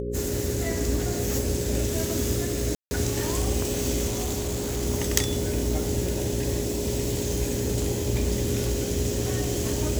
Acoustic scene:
restaurant